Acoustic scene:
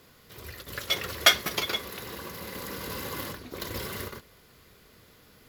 kitchen